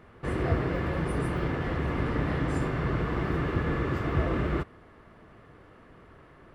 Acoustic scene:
subway